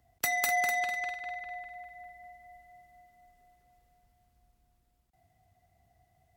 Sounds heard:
bell